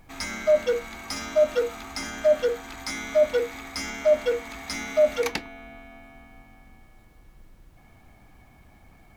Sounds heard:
clock, mechanisms